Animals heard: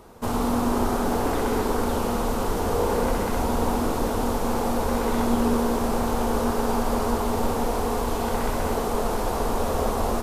Blue-headed Vireo